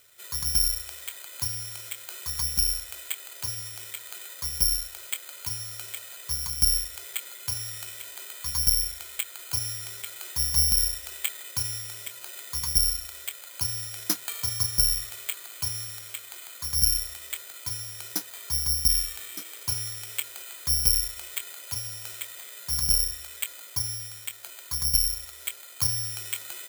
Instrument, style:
drum kit, latin